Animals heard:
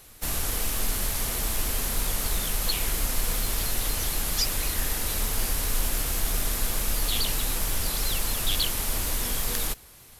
Eurasian Skylark, Hawaii Amakihi, Red-billed Leiothrix